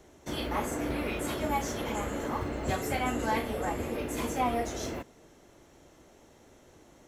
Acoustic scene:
subway